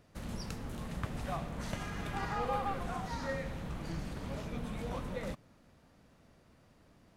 0295 Mullae park football
People playing football and talking in Korean. Golf in the background.
20120616
field-recording, football, korea, korean, seoul